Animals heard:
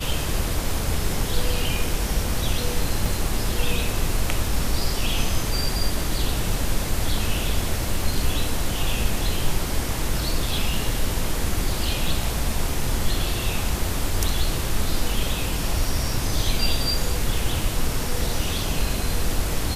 Black-throated Green Warbler, Red-eyed Vireo